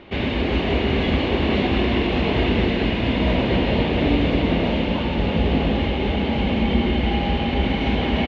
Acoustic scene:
subway station